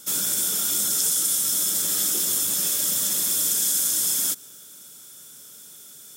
Pastilla Efervescente Effervescent Pill
This is a effervescent Pill dissolving in water.